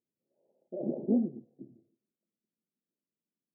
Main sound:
throat clearing